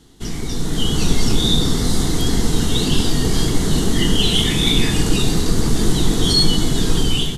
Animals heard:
Iiwi, Red-billed Leiothrix